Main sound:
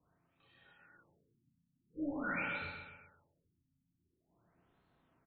sigh